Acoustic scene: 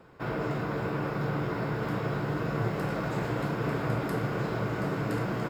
elevator